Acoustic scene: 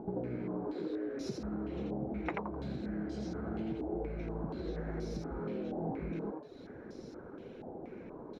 restaurant